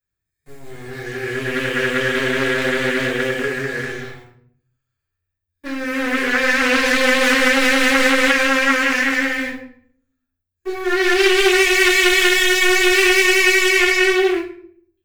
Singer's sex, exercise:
male, long tones